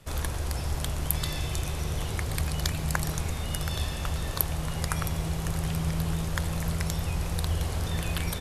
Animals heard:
Blue Jay, Wood Thrush